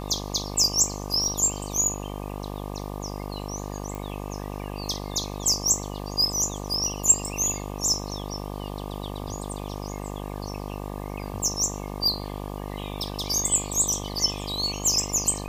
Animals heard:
Amethyst Sunbird